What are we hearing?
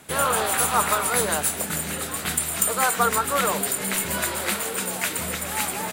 southern Spanish christmas chorus singing in the street, some percussion, and other voices / coro de campanilleros cantando en la calle, panderetas y otras voces